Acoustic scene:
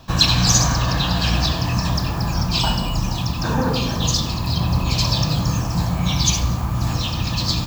residential area